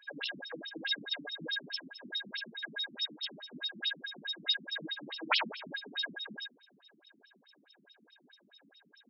taipei temple bell
a bell sounding in a temple in taiwan
ambient, bell, soundscape, temple